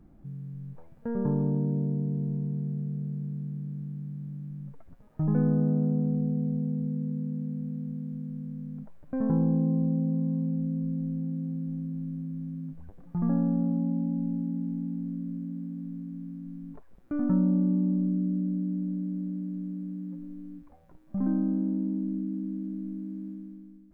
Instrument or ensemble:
electric guitar